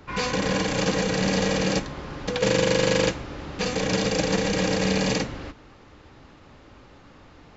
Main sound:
slide rail